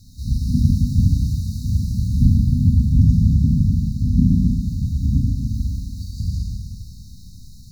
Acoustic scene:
residential area